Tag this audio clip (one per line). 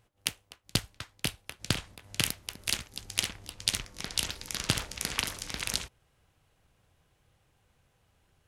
loop
processed